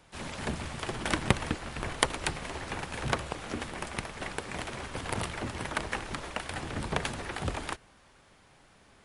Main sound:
rain